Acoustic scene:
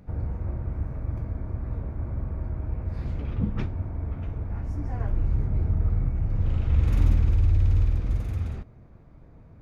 bus